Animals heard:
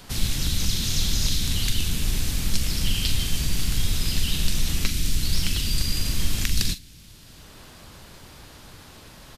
Black-throated Green Warbler, Ovenbird, Red-eyed Vireo